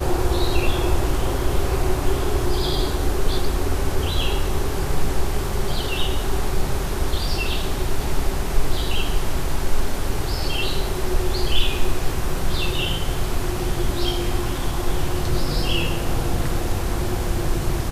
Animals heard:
Evening Grosbeak, Red-eyed Vireo